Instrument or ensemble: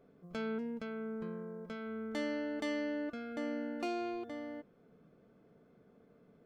acoustic guitar